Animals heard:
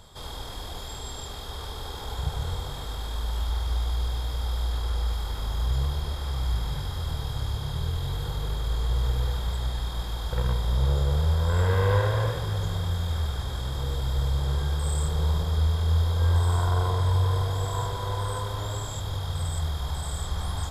Cedar Waxwing